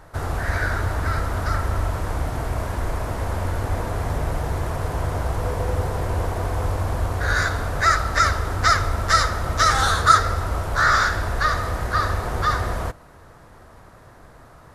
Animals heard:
American Crow